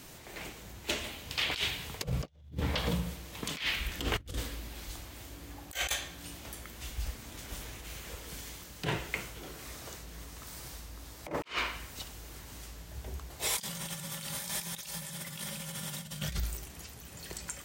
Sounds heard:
door open close, footsteps, light switch, running water, wardrobe drawer open close